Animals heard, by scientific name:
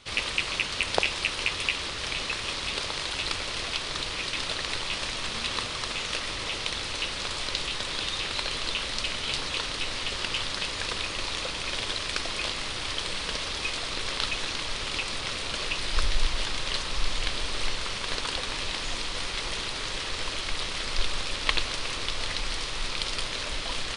Sphaenorhynchus surdus